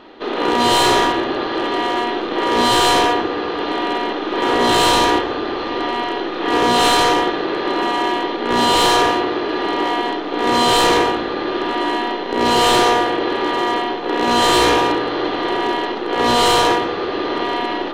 The characteristic sound of a large surveillance radar.
radar, navigation, surveillance